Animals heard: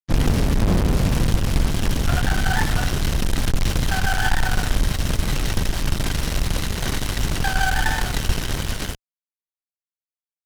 Long-tailed Manakin